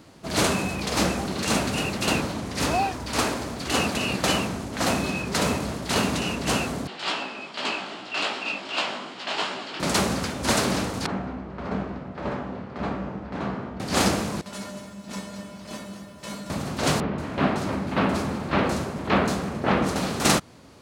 Protests in Chile 2019. Protesters hitting great wall during demonstrations in Chile. year 2019